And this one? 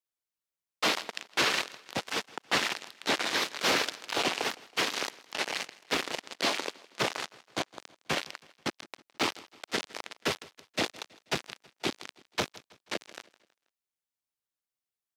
Walking on dry leaves is a forrest